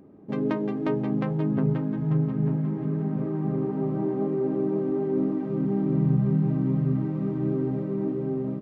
Duality - Minimalist Instrumental for Podcasts & Videos
"Duality" is a minimalist instrumental track that captivates listeners with its repeating melody and gradual build in intensity. The simplicity of the composition doesn’t diminish its emotional power; instead, it creates a hypnotic effect that draws the audience into the heart of your content.
Its repetitive and understated style seamlessly integrates with other audio or visual elements, enhancing the mood without overshadowing your message.
Imagine pairing "Duality" with visuals like a city skyline split between progress and decay. The track's minimalist sound highlights the emotional complexity of such imagery, creating a thought-provoking experience for your audience.
FAQs:
Can I use the music in my video game or app?
Absolutely!
Can I remix or adapt the music?
Make "Duality" the backdrop of your next creative project, and let its minimalist charm amplify your message.
How Can YOU Help?
First of all, I am humbled and honoured that you find my music inspiring for your project.
minimalist, repetitive, movie, cinematic, atmospheric, podcast, ambient, reflective, music, background-music, soundscape, hypnotic, instrumental, mood-music